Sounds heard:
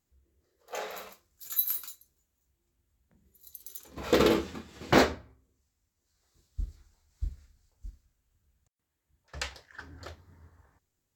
door open close, footsteps, keychain, wardrobe drawer open close